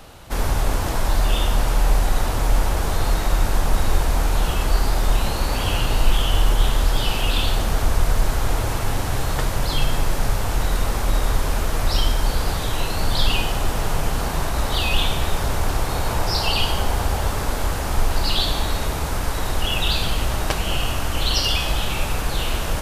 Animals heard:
Blue Jay, Eastern Wood pewee, Hermit Thrush, Red-eyed Vireo, Scarlet Tanager